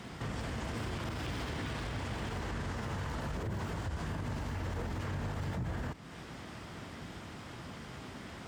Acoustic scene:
residential area